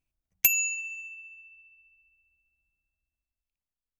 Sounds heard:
bicycle bell, alarm, bicycle, vehicle, bell